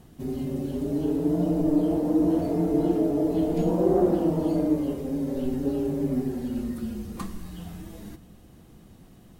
Haunting Arizona Wind 2021
A haunting wind in southern Arizona with windchimes. Recorded at an alpaca farm.
haunting, wind, wind-chimes, field-recording, desert